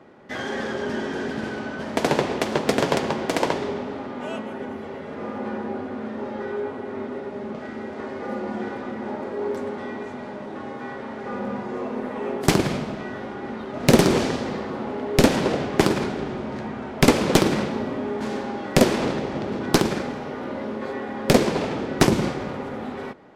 New years eve in the old city of Utrecht, Netherlands. People gathered on the square near the Dom church, counting down and the bells start tolling, cheering and laughter when the new year has begun. After that everyone starts lighting their own fireworks. Captured with Zoom H2, dynamically processed.
bells, utrecht, firework, dom-tower, new-year, people, fireworks